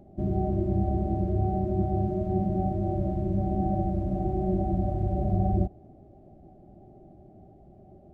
ioscbank in stack exp
atmosphere, atmospheric, clustering, dark, drones, falling-pitch, high, oscillator-bank, processed, stack